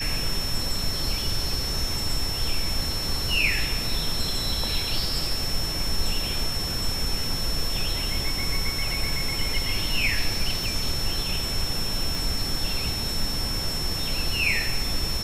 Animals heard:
Black-throated Blue Warbler, Pileated Woodpecker, Red-eyed Vireo, Veery, Winter Wren